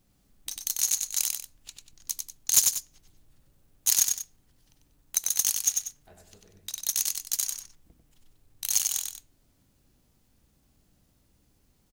Poker chips stacking: clay on clay, poker chip stacking, clay chips falling onto each other. Sharp sound, slight reverb. Recorded with Zoom H4n recorder on an afternoon in Centurion South Africa, and was recorded as part of a Sound Design project for College. A stack of poker chips was used
casino, clay, owi, poker, poker-chips, stacking